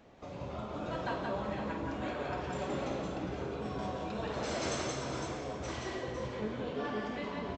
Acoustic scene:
restaurant